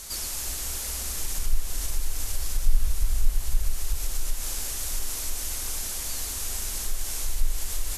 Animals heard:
Warbling White-eye